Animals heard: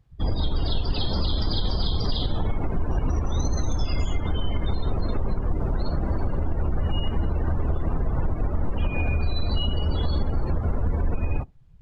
Black-throated Green Warbler, Eastern Wood pewee, Hermit Thrush, Ovenbird, Red-eyed Vireo